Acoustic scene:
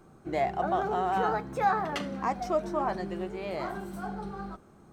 restaurant